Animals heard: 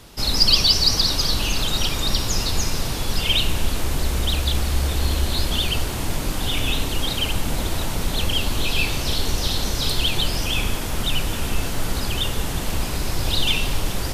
Indigo Bunting, Ovenbird, Red-eyed Vireo, Yellow-rumped Warbler